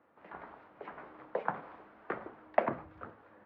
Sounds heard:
footsteps